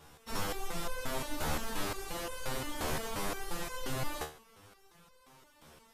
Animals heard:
Green-tailed Towhee, Western Tanager, Yellow-rumped Warbler